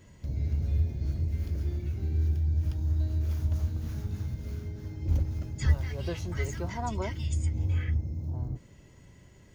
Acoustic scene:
car